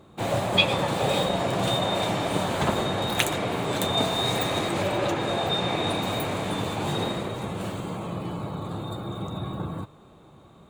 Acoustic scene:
elevator